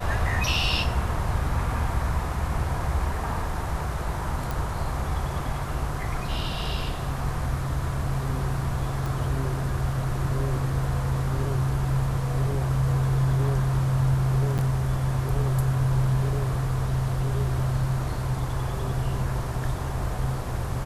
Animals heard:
Red-winged Blackbird